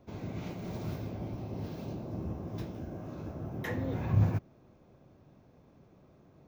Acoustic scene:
elevator